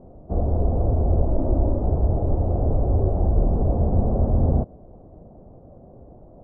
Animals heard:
Black-capped Chickadee